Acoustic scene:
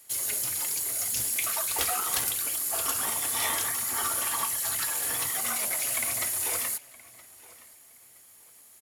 kitchen